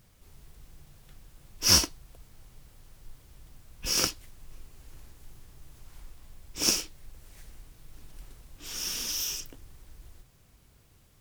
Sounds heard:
cough, respiratory sounds